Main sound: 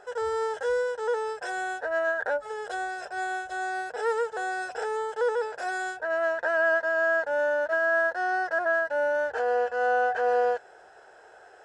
violin